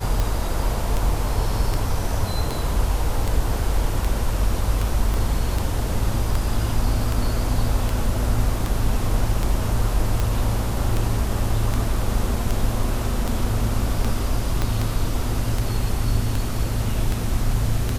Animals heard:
Black-throated Green Warbler, Dark-eyed Junco, Golden-crowned Kinglet